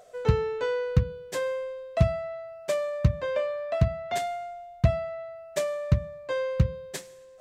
Piano Keys x7
Me doing a loop with my right hand on the piano. contains chords and drums. ( can be used in conjunction with Piano Keys x1 x2 x3 x4 x5 x6)
*Nicholas The Octopus Camarena*
Nicholas "The Octopus" Camarena
keys, drums, sample, beat